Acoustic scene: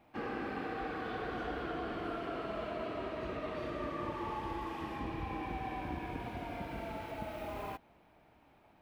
subway station